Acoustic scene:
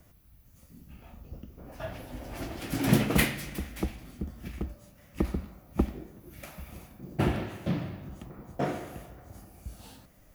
elevator